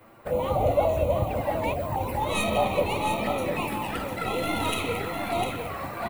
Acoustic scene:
residential area